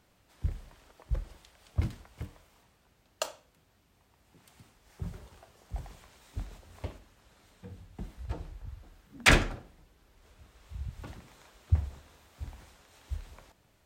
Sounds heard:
door open close, footsteps, light switch